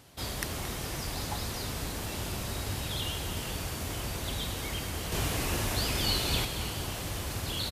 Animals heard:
Blue-headed Vireo, Chestnut-sided Warbler, Eastern Wood pewee, Mourning Warbler